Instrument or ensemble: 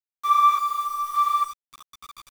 flute